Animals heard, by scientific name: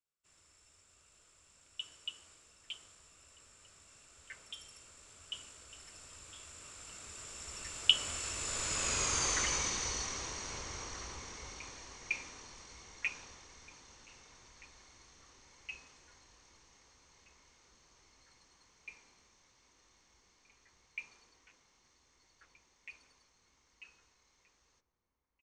Boana bischoffi, Sphaenorhynchus surdus